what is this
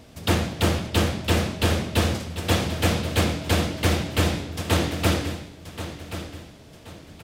die, industrial, machine, factory, field-recording, metal, processing
die, factory, field-recording, industrial, machine, processing